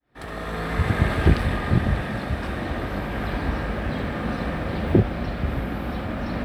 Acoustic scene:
residential area